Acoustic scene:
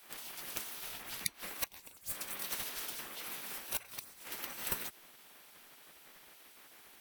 kitchen